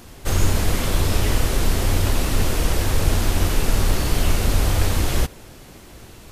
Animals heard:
Black-and-white Warbler, Red-eyed Vireo